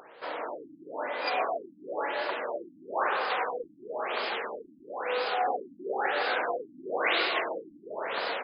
ambient sound inside the Liège Guillemins train station.
recorded on tascam dr-08.